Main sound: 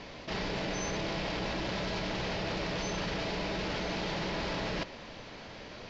fan